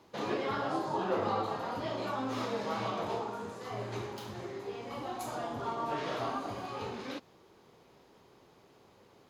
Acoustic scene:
cafe